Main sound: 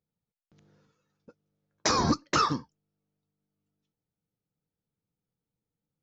cough